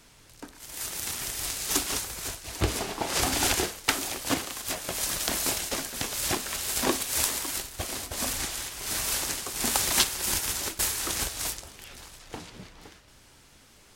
rustling empty garbage bag
The rustling of an empty garbage bag.